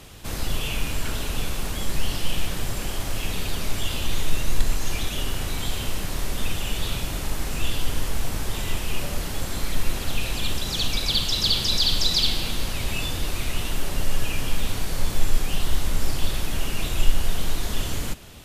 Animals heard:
Brown Creeper, Eastern Wood pewee, Ovenbird, Red-eyed Vireo